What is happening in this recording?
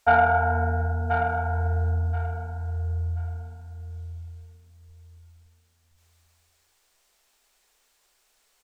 Gong - percussion 11 02
Gong from a collection of various sized gongs
Studio Recording
Rode NT1000
AKG C1000s
Clock Audio C 009E-RF Boundary Microphone
Reaper DAW
bell, temple, metallic, hit, steel, percussive, metal, iron, drum, gong, percussion, ting, ring, chinese, clang